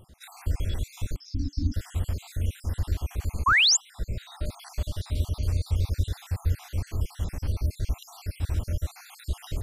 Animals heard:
Black-capped Chickadee, Common Yellowthroat, Ovenbird, Red-eyed Vireo